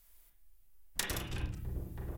An office door closing.
close, closing, door, office